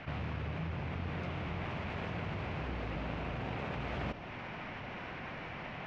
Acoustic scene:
residential area